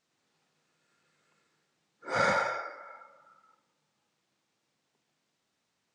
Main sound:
sigh